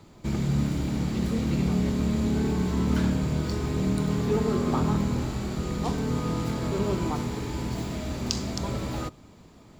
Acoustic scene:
cafe